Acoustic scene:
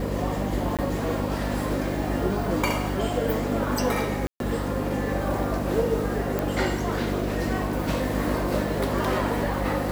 restaurant